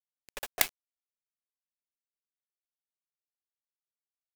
Old intercom button press and release 2
flat, foley, house, intercom, old, sample, telephone